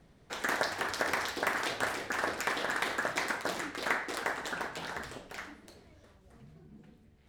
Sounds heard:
applause, human group actions